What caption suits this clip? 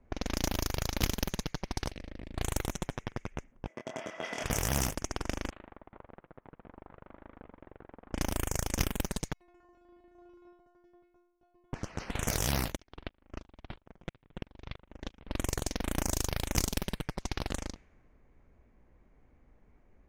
Spoke Spinna 04
Da spoke, da spins, da storted. Field recording of a bike tire spinning, ran through several different custom distortions.
click, distorted, bicycle, spoke, weird, static, noise